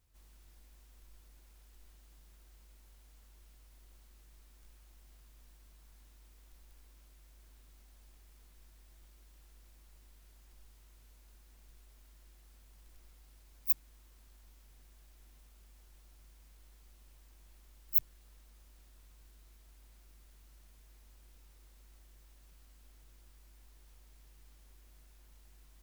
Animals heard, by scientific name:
Phaneroptera falcata